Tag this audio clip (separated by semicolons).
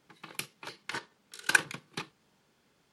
close-lid; lid; open-lid; radio; stereo